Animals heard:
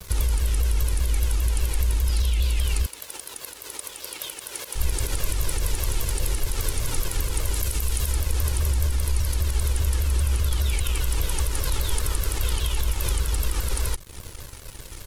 Canada Goose, Red-eyed Vireo, Wood Thrush